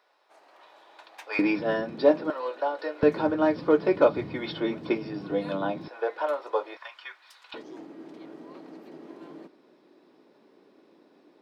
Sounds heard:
fixed-wing aircraft and airplane, aircraft, vehicle